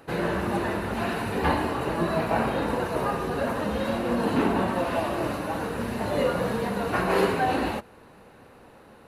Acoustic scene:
cafe